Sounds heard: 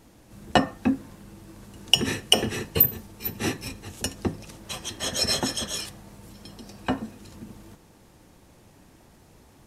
domestic sounds and home sounds